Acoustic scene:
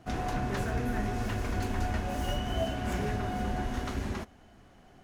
subway